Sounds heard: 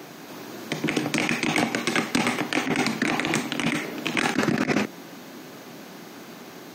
keyboard typing